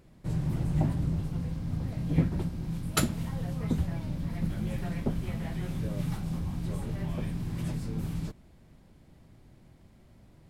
train interior - sliding door - train starts. recorded with zoom h2n, location: Finland date: may 2015